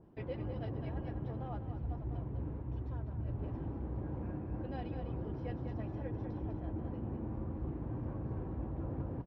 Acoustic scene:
car